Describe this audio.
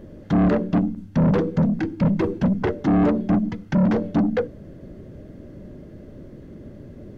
Zulu 70 D BUBBLE 01
Reggae rasta Roots